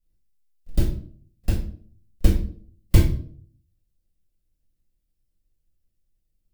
This is the sound a pumpkin makes when you whack it good. Why not record everything?